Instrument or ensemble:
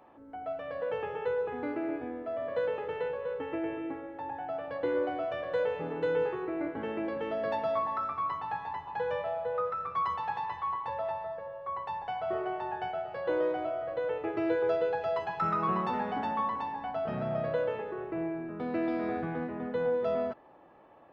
solo piano